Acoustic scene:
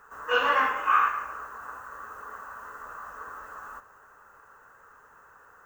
elevator